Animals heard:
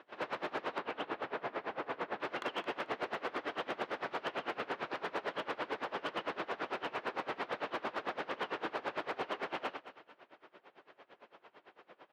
Red-eyed Vireo